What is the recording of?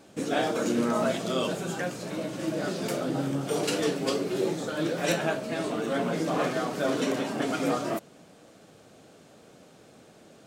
Restaurant sounds. My iPhone left sitting on my table for 1:31 in a family restaurant in St. Petersburg Florida USA the evening of June 7, 2012. My egg plant was very good, thank you. LOL.
dining, dishes, eating, field-recording, people, people-talking, restaurant-sounds, silverware, voices